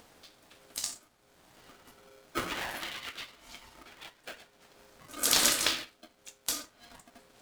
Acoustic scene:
restroom